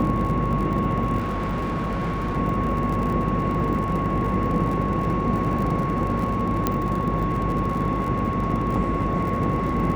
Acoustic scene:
subway